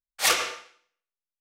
A sharp sound effect from distortion and filter manipulations.